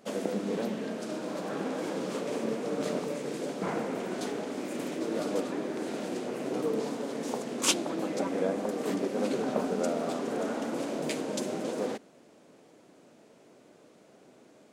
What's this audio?
ambiance inside a large church, with talk (in Spanish), feet dragging, murmurs, reverberation. Recorded at the Cordoba (S Spain) cathedral with PCM M10 recorder internal mics